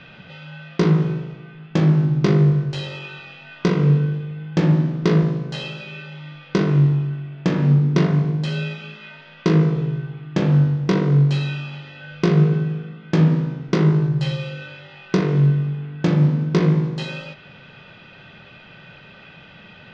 a psychedelic robotic song for backround music or whatever,
made with Magix Music Maker 2013 and Vita solo instruments